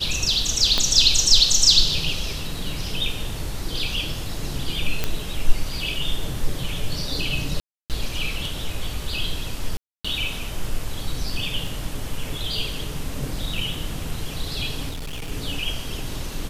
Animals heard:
Chestnut-sided Warbler, Mourning Warbler, Ovenbird, Red-eyed Vireo